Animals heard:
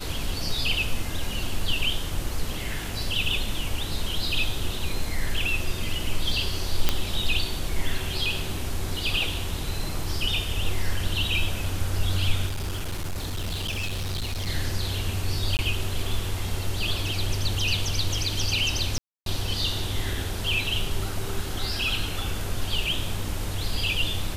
Eastern Wood pewee, Ovenbird, Red-eyed Vireo